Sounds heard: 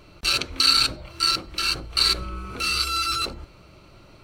printer, mechanisms